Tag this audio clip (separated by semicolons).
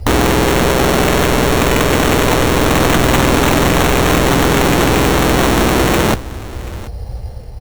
Fan; mechanizm; motor; old